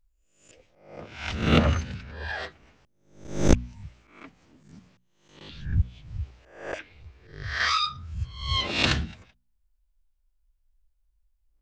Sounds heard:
footsteps, wardrobe drawer open close